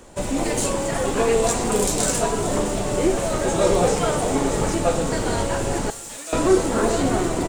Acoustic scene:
crowded indoor